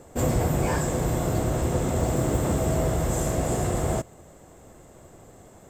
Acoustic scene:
subway